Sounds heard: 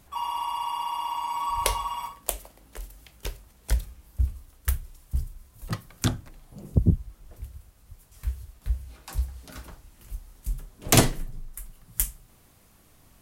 bell ringing, door open close, footsteps